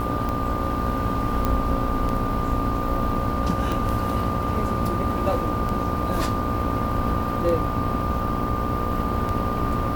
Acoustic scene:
bus